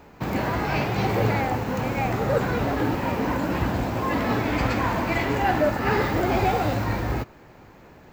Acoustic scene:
park